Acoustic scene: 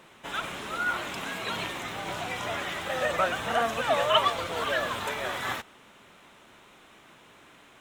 park